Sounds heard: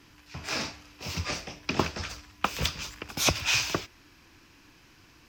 footsteps